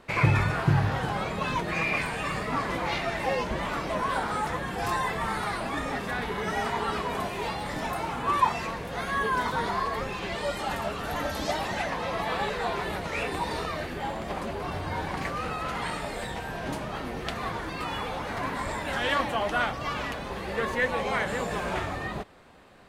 Recording with my Zoom H4next.
It was a beautiful Sunday afternoon at Zhongxing Children Park.